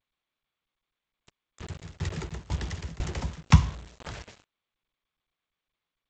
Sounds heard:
keyboard typing